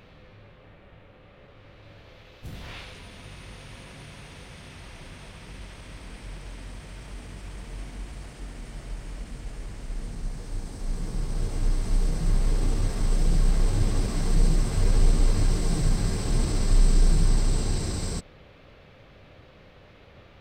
The Biggening Ray
A growth-ray for making things all big and stuff.
Created by recording my actual real growth ray which I used to make some rats massive so that they could pull my carriage like horses.